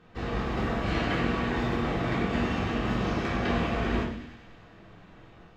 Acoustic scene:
subway station